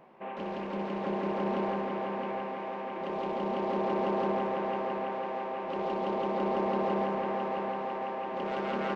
Post apocalyptic spice for your sampler made by synthesis and vivid imagination.
texture, dark, glitch, electronica, deep-pinto-persppectives, pad, noise, drone